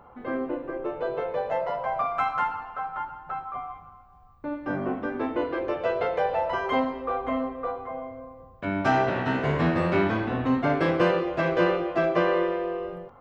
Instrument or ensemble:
solo piano